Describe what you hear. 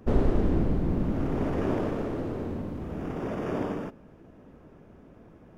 A sound of when something stomps the ground hard.